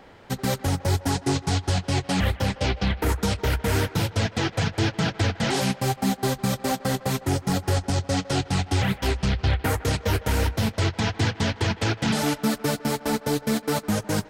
A dementophobic sounding melody made with the free PG8X vst synth.
broody, cold, electro, goa-trance, loop, PG8X, raw, robotic, sequence, synth, vst